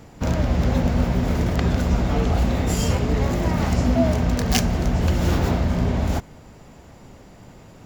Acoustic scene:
restaurant